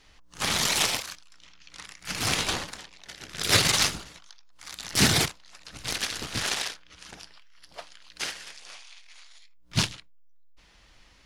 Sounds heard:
tearing